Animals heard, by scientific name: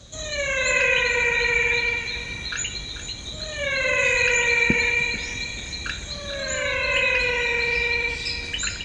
Leptodactylus podicipinus, Physalaemus albonotatus